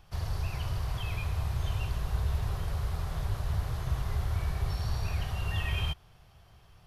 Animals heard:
American Robin, Wood Thrush